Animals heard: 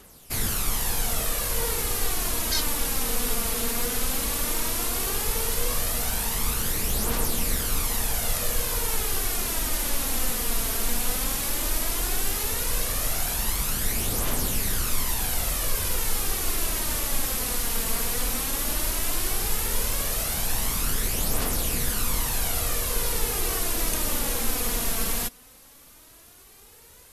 Hawaii Amakihi